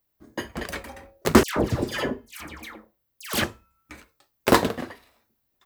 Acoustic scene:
kitchen